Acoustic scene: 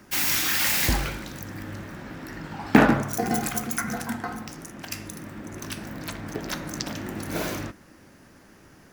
restroom